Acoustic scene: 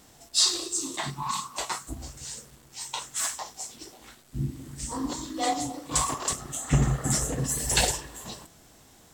elevator